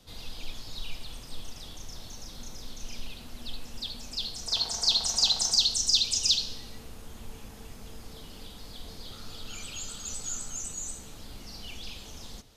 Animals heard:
American Crow, Black-and-white Warbler, Hairy Woodpecker, Ovenbird, Red-eyed Vireo